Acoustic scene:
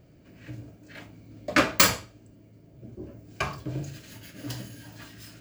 kitchen